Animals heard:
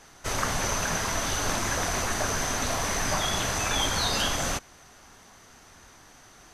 Rufous-breasted Wren